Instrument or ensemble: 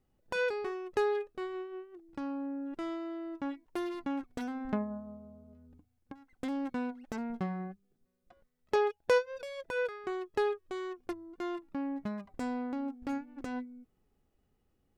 acoustic guitar